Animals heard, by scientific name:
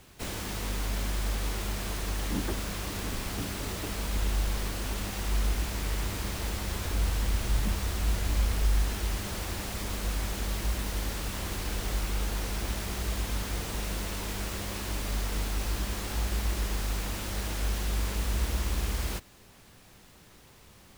Stenobothrus stigmaticus